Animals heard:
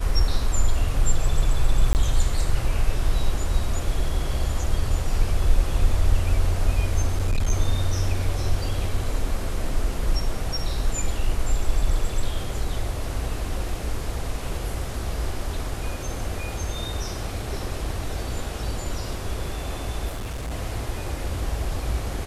Song Sparrow